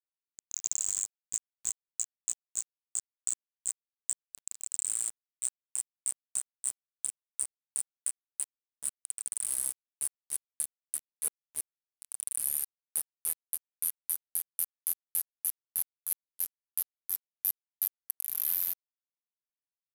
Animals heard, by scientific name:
Kikihia muta